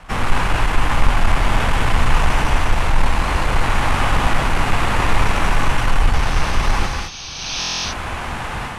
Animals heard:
Hermit Warbler, Mountain Chickadee, Mountain Quail, Olive-sided Flycatcher